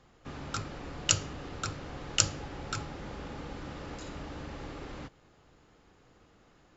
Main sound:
valve